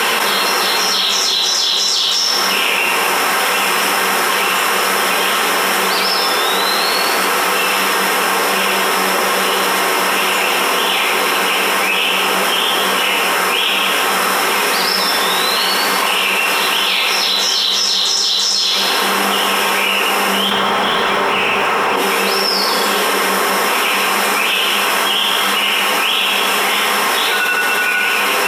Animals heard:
Eastern Wood pewee, Ovenbird, Red-eyed Vireo, Scarlet Tanager